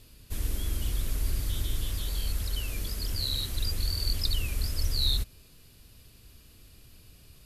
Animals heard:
Eurasian Skylark